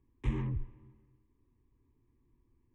MS - Neuro 005
my own bass samples.
bass, bassline, dnb, dubstep, neuro